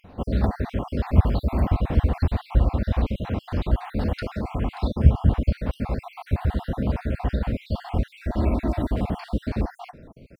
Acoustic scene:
residential area